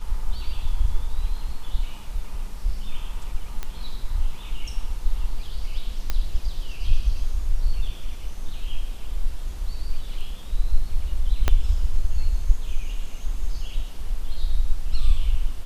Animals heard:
Black-and-white Warbler, Eastern Wood pewee, Ovenbird, Red-eyed Vireo, Yellow-bellied Sapsucker